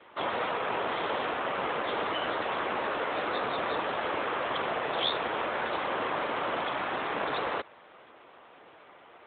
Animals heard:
Dusky Flycatcher, MacGillivray's Warbler